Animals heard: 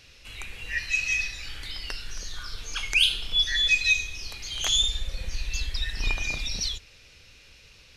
Iiwi, Warbling White-eye